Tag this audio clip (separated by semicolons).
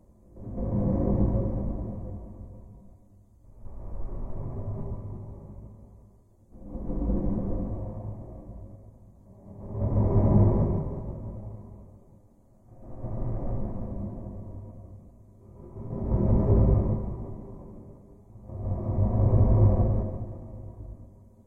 Atmosphere; Freaky; Horror; Scary; Terror